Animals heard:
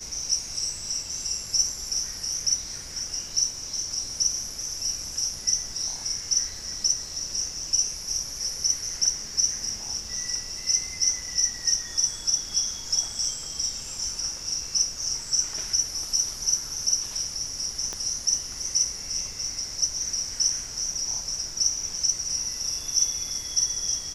Amazonian Grosbeak, Black-faced Antthrush, Buff-breasted Wren, Cinnamon-rumped Foliage-gleaner, Plumbeous Antbird, Thrush-like Wren